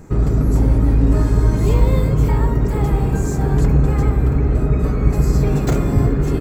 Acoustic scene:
car